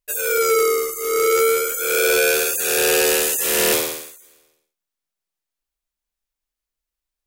Harsh FM World 3
ΑΤΤΕΝΤΙΟΝ: really harsh noises! Lower your volume!
Harsh, metallic, industrial sample, 2 bars long at 120 bpm with a little release, dry. Created with a Yamaha DX-100